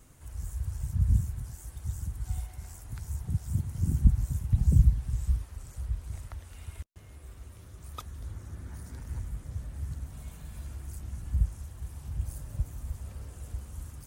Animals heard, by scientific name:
Chorthippus brunneus